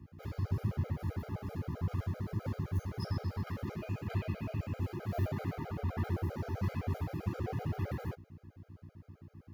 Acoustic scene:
subway station